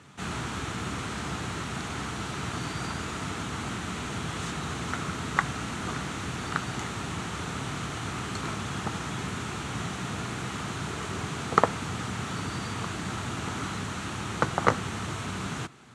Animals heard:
Black-throated Green Warbler